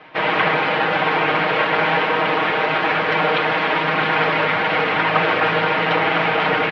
FX - fuente, ornamentacion